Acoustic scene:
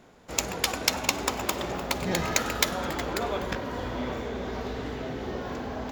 crowded indoor